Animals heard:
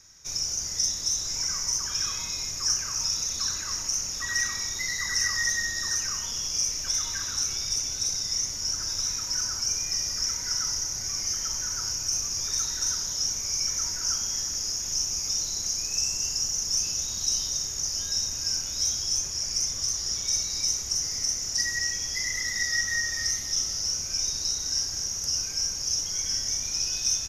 Black-faced Antthrush, Collared Trogon, Dusky-capped Flycatcher, Dusky-capped Greenlet, Fasciated Antshrike, Hauxwell's Thrush, Piratic Flycatcher, Pygmy Antwren, Thrush-like Wren, Undulated Tinamou, Yellow-margined Flycatcher, unidentified bird